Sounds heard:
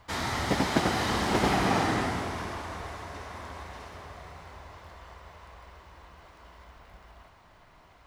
train, vehicle, rail transport